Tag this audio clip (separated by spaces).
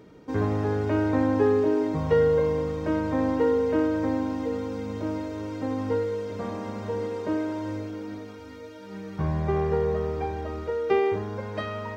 Uplifting Hopeful Keys Piano Happy Joy Smile Repeating